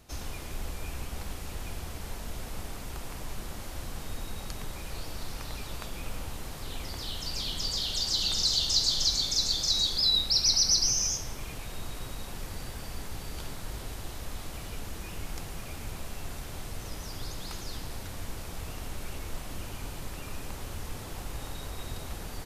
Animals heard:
American Robin, Black-throated Blue Warbler, Chestnut-sided Warbler, Mourning Warbler, Ovenbird, White-throated Sparrow